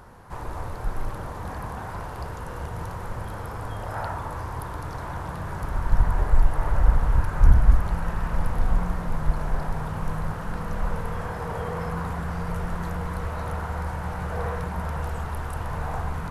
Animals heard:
Song Sparrow